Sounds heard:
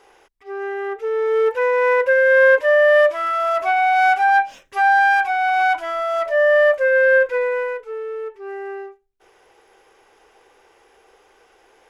wind instrument and woodwind instrument, musical instrument, music